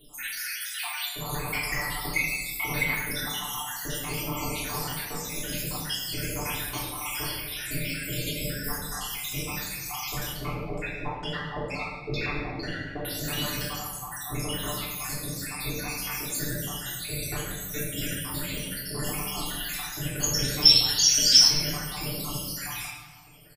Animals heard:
Slate-colored Boubou, Tawny-flanked Prinia